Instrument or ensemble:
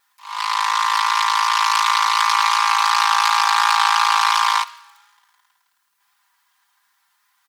accordion